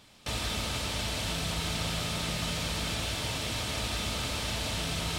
Created using spectral freezing max patch. Some may have pops and clicks or audible looping but shouldn't be hard to fix.
Background, Freeze, Perpetual, Sound-Effect, Soundscape, Still